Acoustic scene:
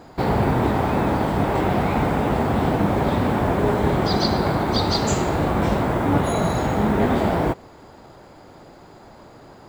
park